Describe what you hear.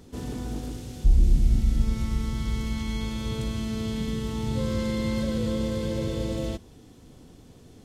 Cinemalayer rainandthunder
This sample is free for all. It's a background musical layer for puting more Feelings in your movie or game. I created this with the a Programm by MAGIX. It's royality free and good.
Cinema, Horror, Layer, Rain, Thunder